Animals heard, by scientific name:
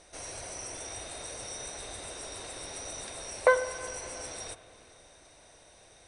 Boana faber